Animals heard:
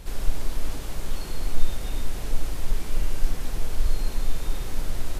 Black-capped Chickadee